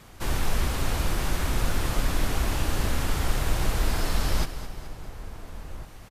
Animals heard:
Black-throated Green Warbler